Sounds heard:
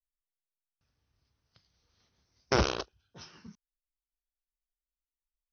fart